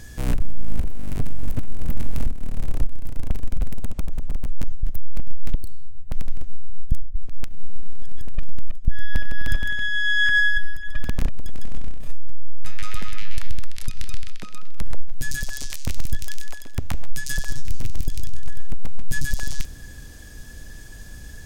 Fx Glitch 3
3, fx, glitch